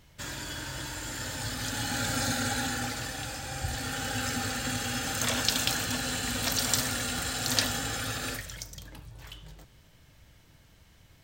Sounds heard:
running water